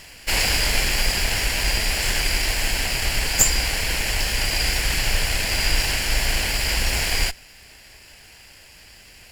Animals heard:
Rufous-capped Warbler